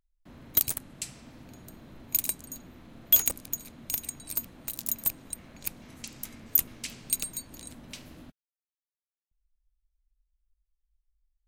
chain clanging
short audio file of chains being knocked against each other slowly
noise, chain, impact, wall, owi, metallic, clang, metal, clatter